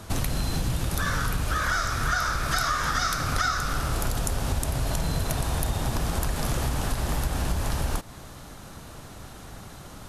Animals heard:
American Crow, Black-capped Chickadee